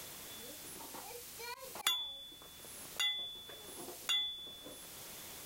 Pounding a metal stake with hammer v2
Pounding a metal stake with a sledge hammer.
wham, pound, ground, metal, whack, stake, hammer, sledge